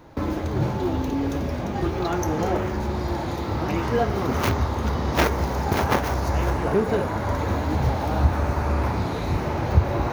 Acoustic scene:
street